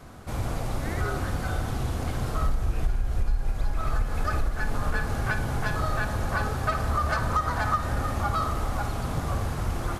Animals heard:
Canada Goose